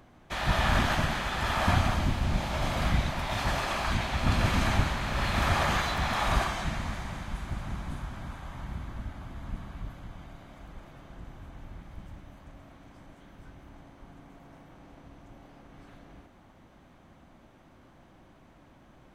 Train Passing By 2
A train Passing by Larissa Station (Greece) august night.
pass, rail-way, steam-locomotive, rail, passing, Trains, rail-road, locomotive